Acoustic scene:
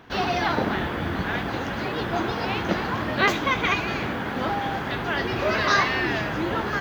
residential area